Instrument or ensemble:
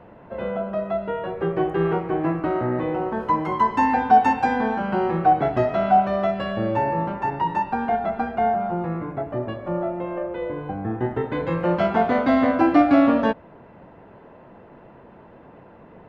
solo piano